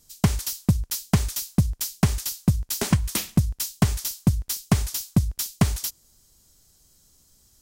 BB-HouseBeat-134BPM
Using "House" samples in Battery 2 I programmed this very basic 4 bar drum loop. (134 BPM if you haven't already seen tags / file name :)
house-beat, drums, bpm